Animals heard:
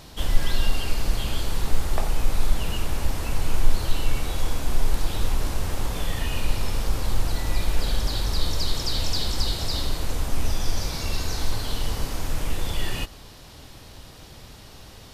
American Robin, Chestnut-sided Warbler, Ovenbird, Pine Warbler, Scarlet Tanager, Wood Thrush